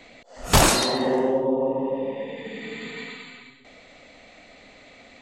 Totem Strike
An attack impact sound made for a game mod. Mixed in Audacity using following sources: